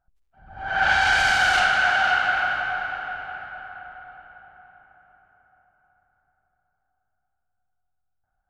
BRAAM-HIGH-2
Entirely made with a synth and post-processing fx.